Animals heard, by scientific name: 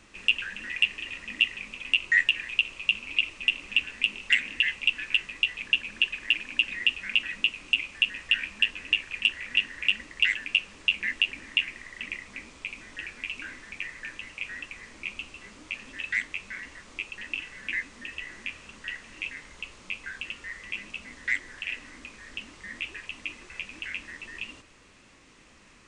Boana bischoffi, Leptodactylus latrans, Sphaenorhynchus surdus